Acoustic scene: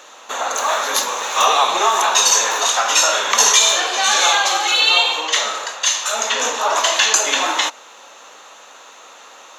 restaurant